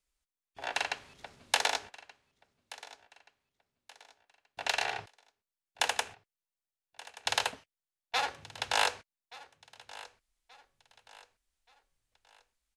Chair creaking back and forth 01
Chair creaking back and forth. Recorded on a Q2HD Zoom recorder.
chair, creak, creaking, creaking-chair, creaky, squeak, squeaking, squeaky, wood